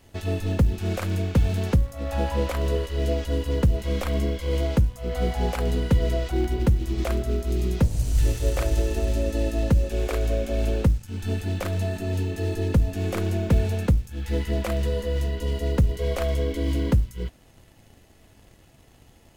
Future Chill Music
Genre: Future Chill
Been exploring different genres of music but it seems Future Chill is not my style.
background, future-chill, music